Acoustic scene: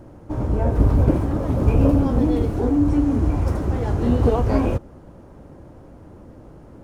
subway